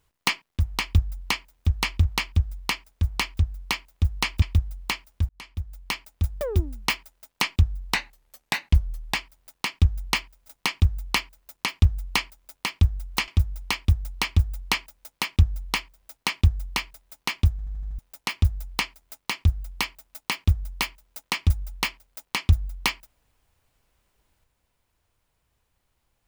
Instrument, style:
drum kit, latin